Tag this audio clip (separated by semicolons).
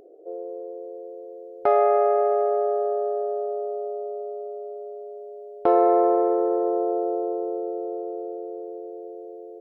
120; beat; blues; bpm; Chord; Fa; HearHear; loop; Rhodes; rythm